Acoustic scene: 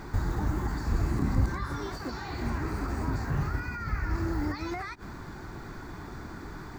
park